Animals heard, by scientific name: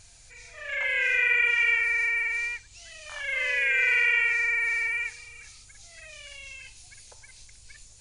Physalaemus albonotatus, Physalaemus nattereri